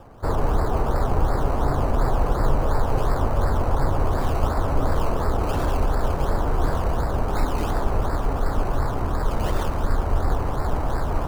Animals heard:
Red-eyed Vireo, Scarlet Tanager